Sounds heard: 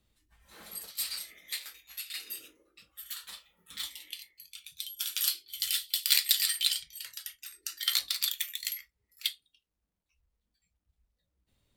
keychain